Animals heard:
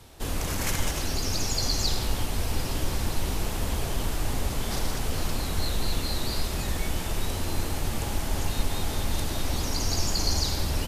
Black-capped Chickadee, Black-throated Blue Warbler, Chestnut-sided Warbler, Eastern Wood pewee